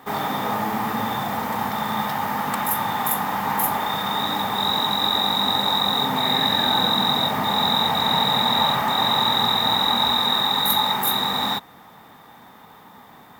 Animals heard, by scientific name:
Antaxius difformis